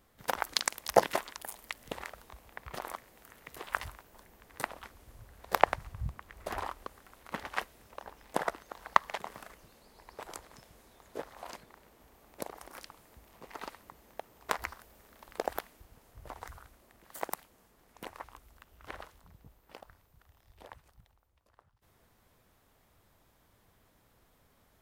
Forest Walk
A walk in the forest. Footsteps are audible. Greece, 2019.